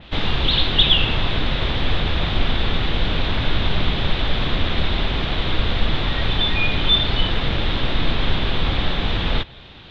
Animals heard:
Hermit Thrush, Red-eyed Vireo